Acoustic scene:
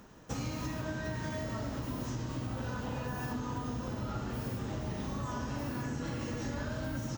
cafe